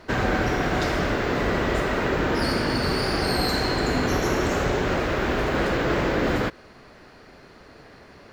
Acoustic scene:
subway station